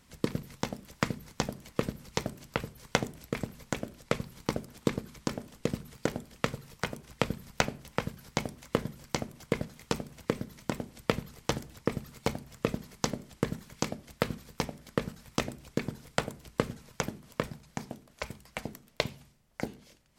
ceramic 17c boots run
Running on ceramic tiles: boots. Recorded with a ZOOM H2 in a bathroom of a house, normalized with Audacity.
footsteps, footstep, steps